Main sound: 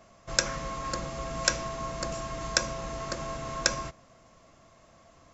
valve